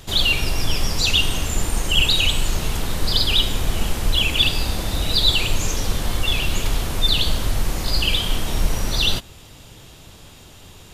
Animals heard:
Black-capped Chickadee, Black-throated Blue Warbler, Black-throated Green Warbler, Blackburnian Warbler, Eastern Wood pewee, Red-eyed Vireo